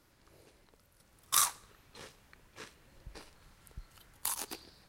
chip bite 2
biting a chip
bite, chew, chips, crunch, crunching, eat, eating, food, OWI